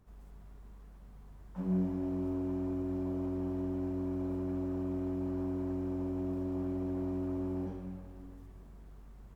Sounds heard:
organ, keyboard (musical), musical instrument, music